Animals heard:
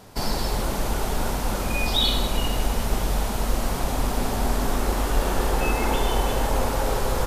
American Crow, Blue-headed Vireo, Hermit Thrush, Yellow-rumped Warbler